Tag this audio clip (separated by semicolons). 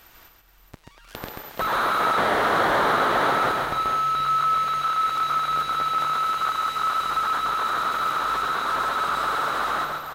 electromagnetic; abstract; soundscape; field-recording; noise